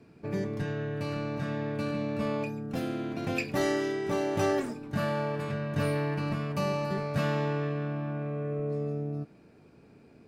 a short coda played, with acoustic guitar (Rodent4>Fel mic booster>edirol_r1)